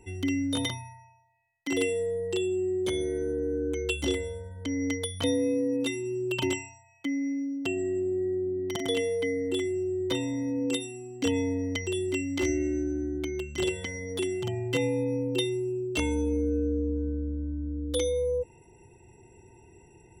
Bells pop (F#major-100bmp)
100bpm, bells, keyboard, keys, loop, loopable